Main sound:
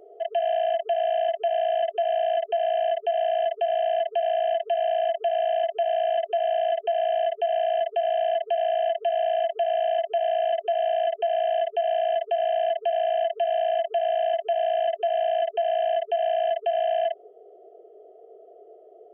alarm